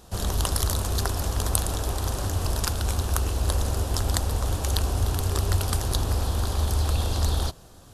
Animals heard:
Ovenbird